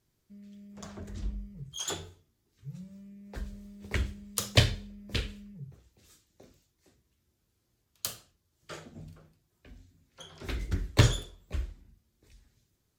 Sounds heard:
door open close, footsteps, light switch, phone ringing